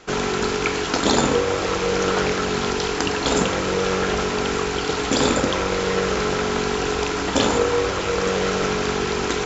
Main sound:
pump